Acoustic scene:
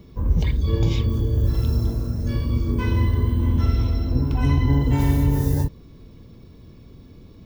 car